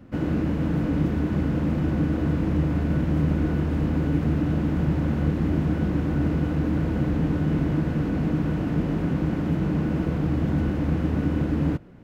In-flight Ambience - Boeing - 737-838
1:29 of in-flight ambience of a Boeing 737 (800 series) passenger jet owned by Qantas. About 1/2 way between Brisbane and Adelaide.
aeroplane, aircraft, airplane, ambience, cabin-noise, field-recording, jet, jet-engine, machines